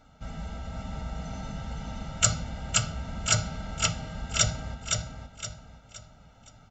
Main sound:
valve